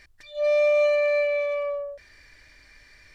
Piccolo - D5 - bad-pitch
Part of the Good-sounds dataset of monophonic instrumental sounds.
instrument::piccolo
note::D
octave::5
midi note::62
good-sounds-id::8329
Intentionally played as an example of bad-pitch